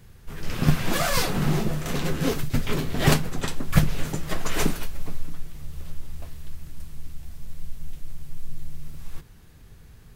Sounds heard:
zipper (clothing), domestic sounds and home sounds